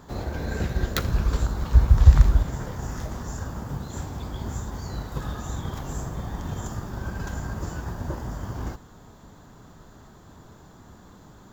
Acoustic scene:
park